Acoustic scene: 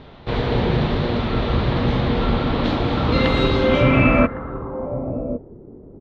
subway station